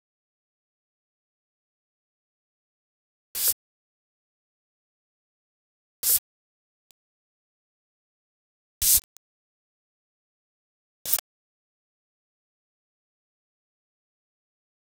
Several variations of a spray bottle squirting out mist.